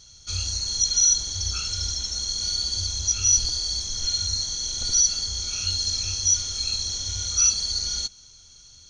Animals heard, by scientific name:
Boana albomarginata, Scinax alter